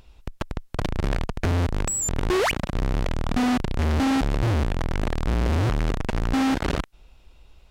MS10-wild
MS10 and MS04 random tweaking.
analog, Korg, MS04, MS10, synthesizer